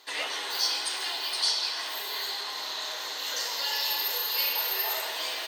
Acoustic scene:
subway station